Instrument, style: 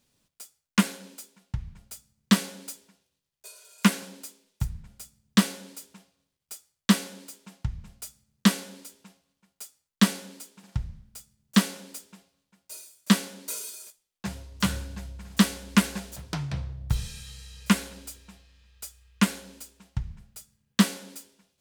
drum kit, country